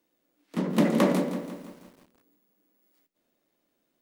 Metal Hit
punshing metal plate
impact, Hit, Tool, Boom, hitting, Crash, punsh, Metal, clong